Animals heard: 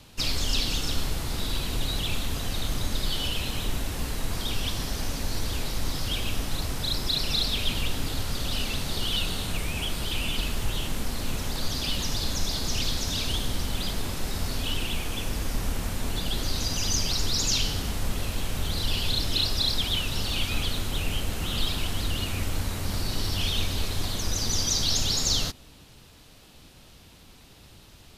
Black-throated Blue Warbler, Chestnut-sided Warbler, Hermit Thrush, Mourning Warbler, Ovenbird, Red-eyed Vireo, Scarlet Tanager